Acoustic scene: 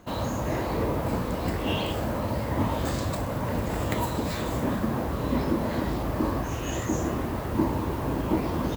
park